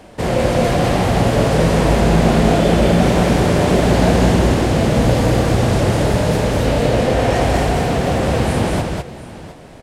Walla from outside of a Medellin's metro station Stereo. Recorded with Zoom H3-VR.